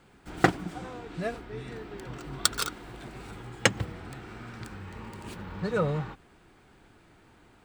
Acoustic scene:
car